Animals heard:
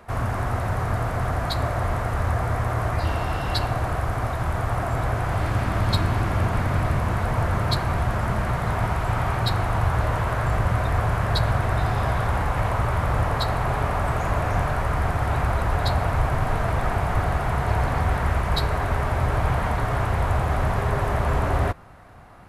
Red-winged Blackbird